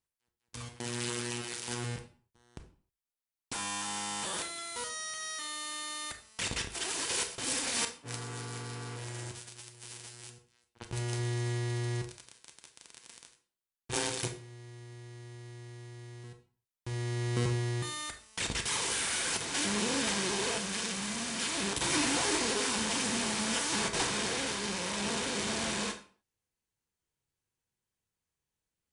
ps electric
This sound was once a photoshop file.
beep, computer, data, digital, harsh, noise